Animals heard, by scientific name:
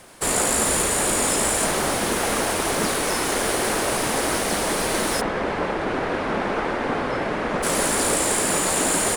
Tettigonia cantans